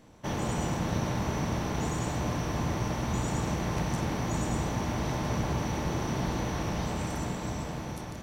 Ben Shewmaker - UCA Bells
Church bells off in the distance near my old college.